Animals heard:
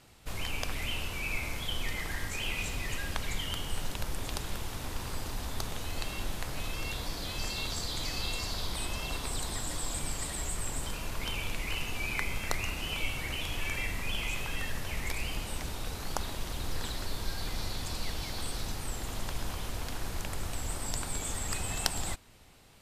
Black-and-white Warbler, Eastern Wood pewee, Ovenbird, Red-breasted Nuthatch, Rose-breasted Grosbeak